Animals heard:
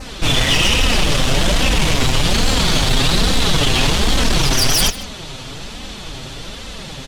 American Robin, Chestnut-sided Warbler, Pine Warbler, Red-eyed Vireo, Wood Thrush